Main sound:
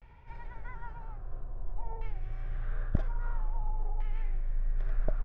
mosquito